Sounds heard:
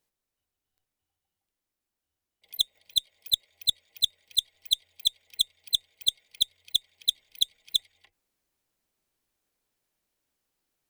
mechanisms